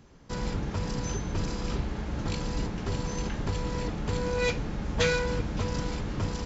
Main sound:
slide rail